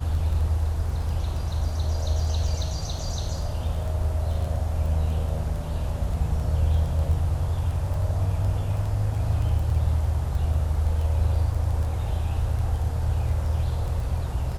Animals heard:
Ovenbird, Red-eyed Vireo